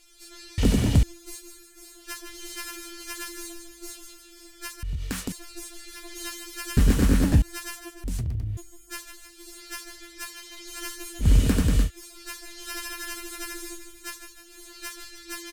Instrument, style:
drum kit, afrobeat